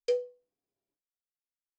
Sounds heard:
cowbell, bell